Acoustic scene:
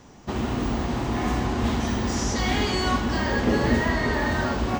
cafe